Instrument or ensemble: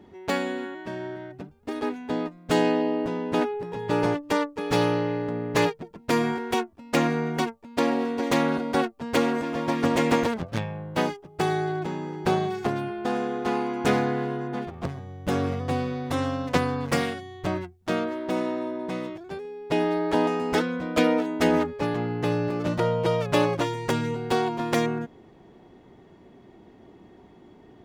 acoustic guitar